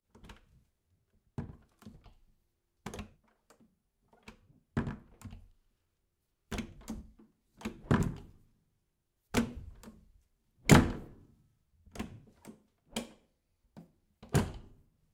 FX SaSc Door 19 Berlin Flat Apartment Bathroom Opem Close 5 Versions
Door 19 Flat Apartment Bathroom Berlin Opem Close 5 Versions
5, Apartment, Bathroom, Berlin, Close, Door, Flat, Opem, Versions